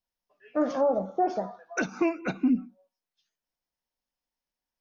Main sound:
cough